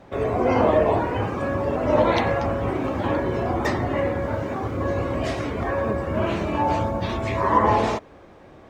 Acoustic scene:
cafe